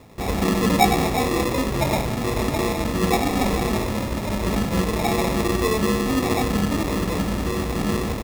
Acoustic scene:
cafe